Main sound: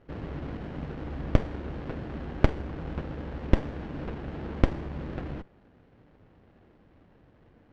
valve